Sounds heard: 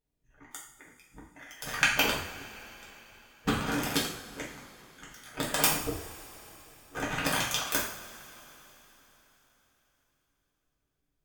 crumpling and crinkling